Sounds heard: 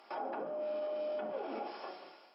printer, mechanisms